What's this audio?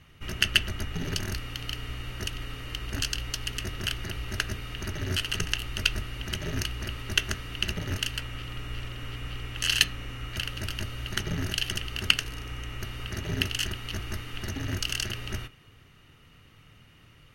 MTrk Internal Hard Drive Defrag Clicks Clanks 3 FSP4824
There are three of these files. I used the Microtrack to record them. I put the mic on an extension and stuffed it inside of an already noisy drive and ran a defrag. These files are samples of the different types of noise that I got. Basically it's a close perspective on a working/struggling hard drive.